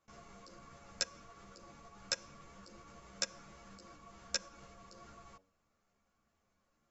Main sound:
valve